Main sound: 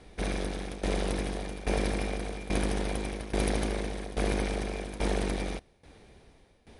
chainsaw